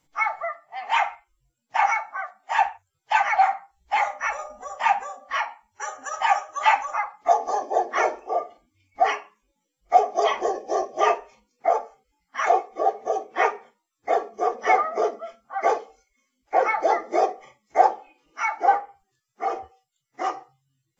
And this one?
Multiple dogs barking, recorded with zoomH6